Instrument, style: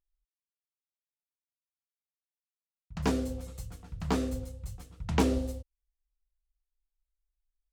drum kit, neworleans